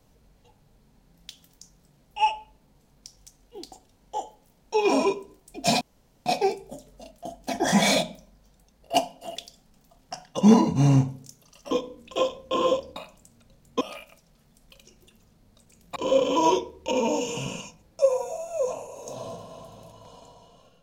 Slit Throat
I used dripping water for the blood effect.
sfx, soundeffect, troat-slice